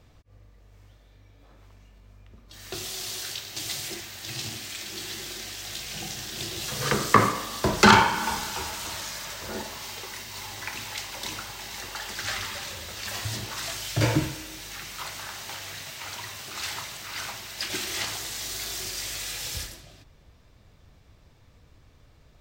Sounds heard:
cutlery dishes, running water